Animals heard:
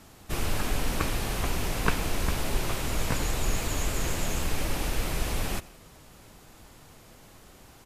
Black-and-white Warbler